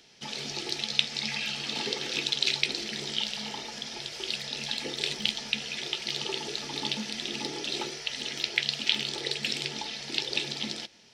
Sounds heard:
running water